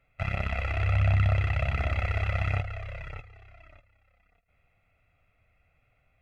THE REAL VIRUS 03 - HYPER ANALOG SAW WITH CHORUS AND COMB FILTERING - C1
Two hyper saw oscillators with some high pass & low pass filtering, heavy analog settings, some delay, chorus and comb filtering. The result is a very useful lead sound. All done on my Virus TI. Sequencing done within Cubase 5, audio editing within Wavelab 6.
lead, multisample, saw